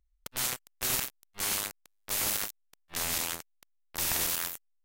created by importing raw data into sony sound forge and then re-exporting as an audio file.